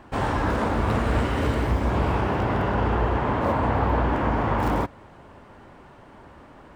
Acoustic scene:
street